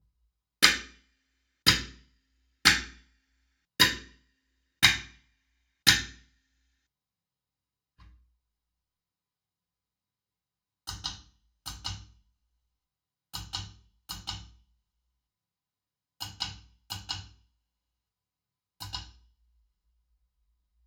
Different switches being flicked and pressed in single and multiple phases.
Button, Click, Flick, Light, Off, On, OWI, Push, Switch